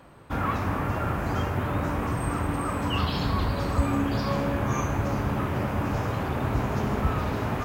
Balcony Ambiance
Ambiance recording on balcony near train tracks. Residential area, distant traffic, seagulls, train passing by. Stereo XY recording using two shotgun mics on a zoom f8.
ambiance, balcony, balcony-ambiance, city, distant-traffic, field-recording, residential, seagulls, train-pass-by